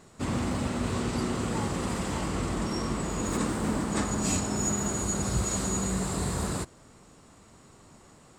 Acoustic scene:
street